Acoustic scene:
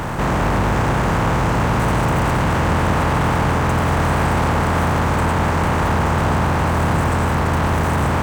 street